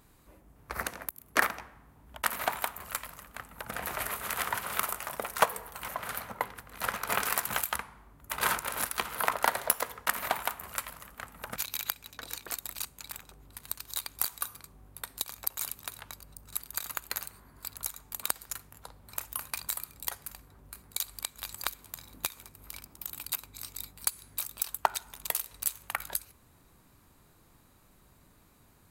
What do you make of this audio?
Junk shop
Hitting things with tiny spoons, rattling costume jewellery and a little bit of ambience.
Recorded with a Tascam DR-05.